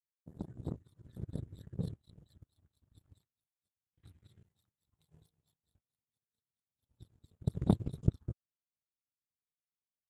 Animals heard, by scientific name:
Gryllus lineaticeps